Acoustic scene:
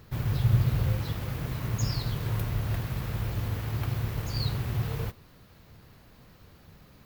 park